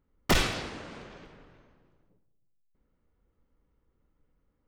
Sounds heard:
gunshot and gunfire, explosion